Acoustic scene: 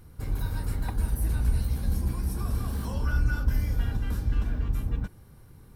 car